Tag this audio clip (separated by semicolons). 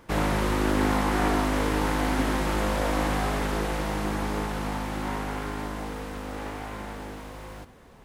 machine; gun